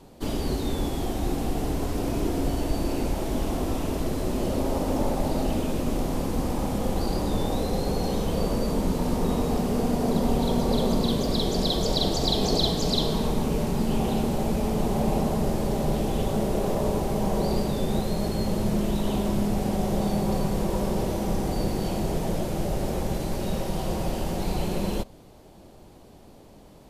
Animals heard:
Black-throated Green Warbler, Eastern Wood pewee, Ovenbird, Red-eyed Vireo, Winter Wren